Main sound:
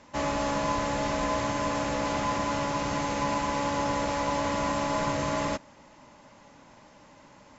fan